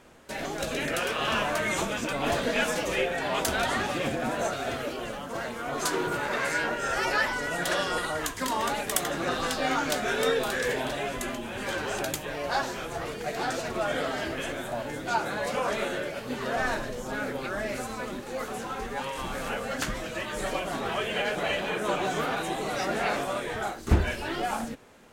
b and m crowd
I recorded some local bands at someones house, this is the crowd after the last band played. Recorded with AT4021 mics in XY into a modified Marantz PMD661.
crowd, people, field-recording, inside, ambient, indoors